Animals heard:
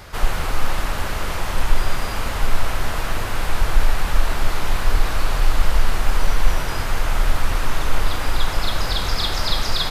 Black-throated Green Warbler, Ovenbird